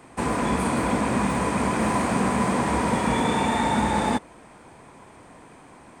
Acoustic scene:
subway station